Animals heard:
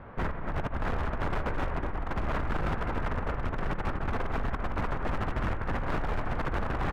Golden-crowned Kinglet